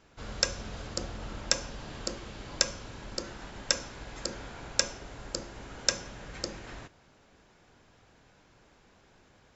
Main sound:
valve